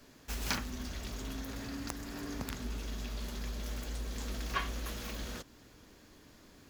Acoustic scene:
kitchen